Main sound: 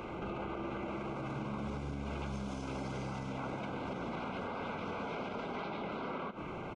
airplane